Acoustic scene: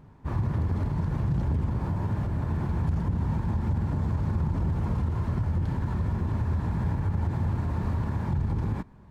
car